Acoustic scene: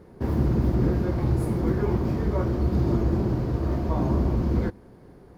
subway